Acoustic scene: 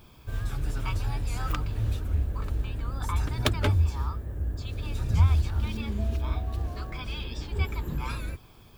car